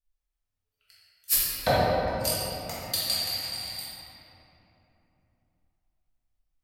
Opening a bottle of beer.
open, cap, beer, drink, bottle, opening